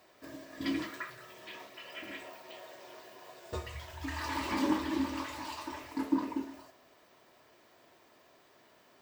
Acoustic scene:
restroom